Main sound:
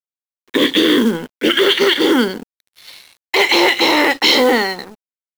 throat clearing